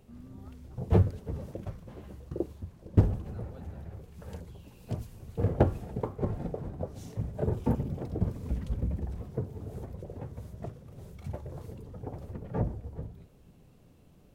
20070816.boat.ice.floats.00
large (to my eyes at least) pieces of floating ice strike the hull of a boat. Scary at first... and in the end. See what I mean:
Edirol R09 internal mics
sailing, flickr, fjord, rumble, field-recording, boat, ice